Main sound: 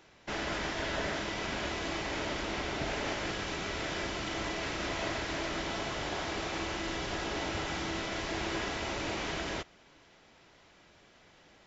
fan